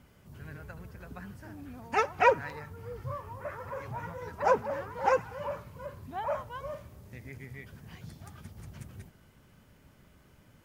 Dogs barking on a prairie
Some humans also call the dogs and talk some. The dogs are running and playing on a prairie the whole time.
Recorded with a NTG3 on a MixPre6.
barking, calls, dogs, whistles